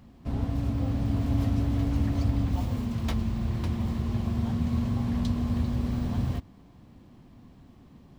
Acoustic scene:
bus